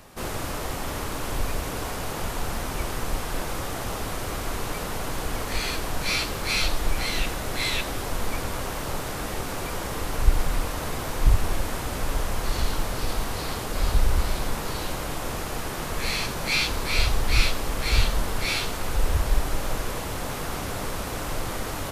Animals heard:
Steller's Jay